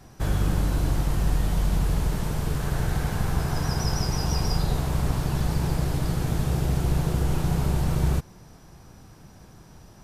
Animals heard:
Red-eyed Vireo, Yellow-rumped Warbler